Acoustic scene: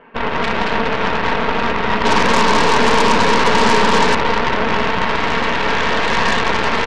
car